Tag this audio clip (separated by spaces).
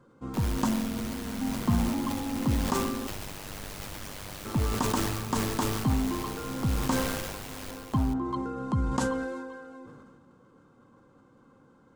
movie ambience jingle loop instrumental